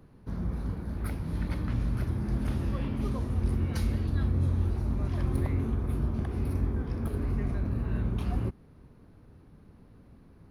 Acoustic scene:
park